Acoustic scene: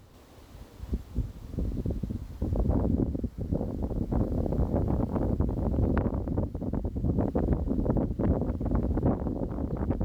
park